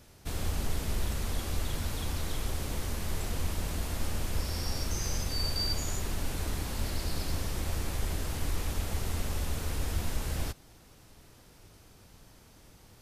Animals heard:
Black-throated Blue Warbler, Black-throated Green Warbler, Ovenbird